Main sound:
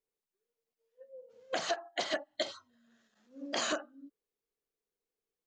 cough